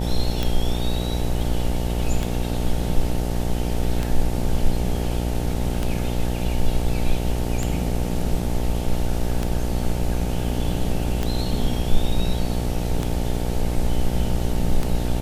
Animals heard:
American Crow, Black-throated Green Warbler, Eastern Wood pewee, White-breasted Nuthatch